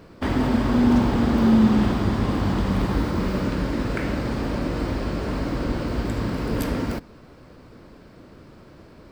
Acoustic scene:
residential area